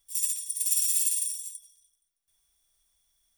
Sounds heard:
tambourine, percussion, musical instrument, music